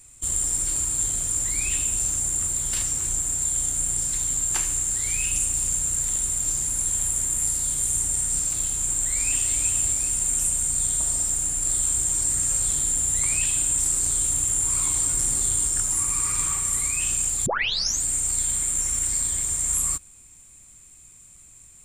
Birds and bugs in the woods of Costa Rica
Birds and insects and other sounds recorded in the Osa Peninsula of Costa Rica. Daytime. December 2015. Recorded with an iPhone.